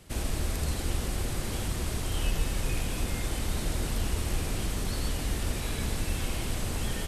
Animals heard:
Eastern Wood-Pewee, unidentified bird